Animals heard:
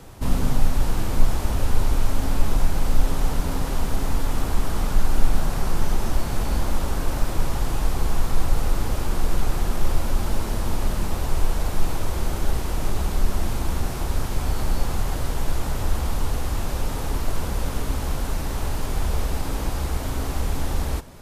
Black-throated Green Warbler